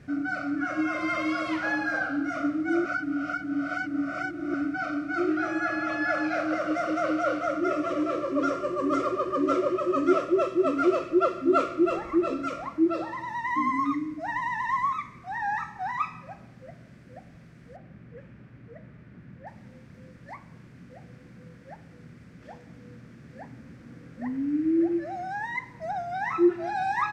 Groups of Siamangs and Lar Gibbons calling to each other from separate islands, with a waterfall in the background. This was recorded closer to the island where the Lar Gibbons were. Recorded with a Zoom H2.
primates, island, waterfall, asia, ape, monkey, siamang, zoo, tropical, gibbon, rainforest, field-recording, jungle, exotic